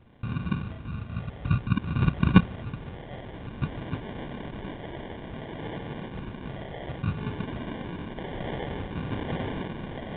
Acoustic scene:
street